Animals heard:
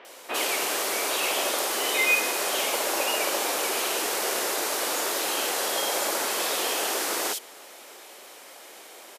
American Robin, Red-eyed Vireo, Wood Thrush